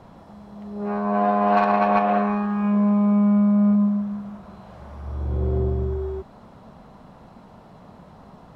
Heavy wrought-iron cemetery gate opening. Short sample of the groaning sound of the hinges as the gate is moved. Pitch rises and falls. Field recording which has been processed (trimmed and normalized).
creak, gate, groan, hinges, iron, metal, moan